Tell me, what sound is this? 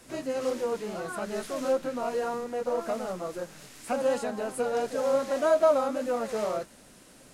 Tibetans reciting prayers at the Jokhang ཇོ་ཁང།
Field recording of Tibetan pilgrims and lay Buddhist practitioners reciting prayers outside the Jokhang temple in Lhasa, Tibet. Dec 2011 with the sound of other pilgrims prostrating, offering mandalas and circumambulating the temple in the background.
ཇོ་ཁང།
chant, temple, prayers, tibetan, buddhist, mandala, tibet, chanting, reciting, dr-1, field, practitioners, prostrations, recording, praying, recitation, lhasa, prostrating, jokhang